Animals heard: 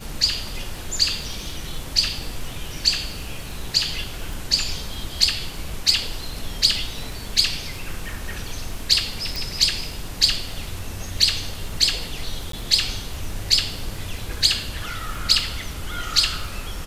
American Crow, American Robin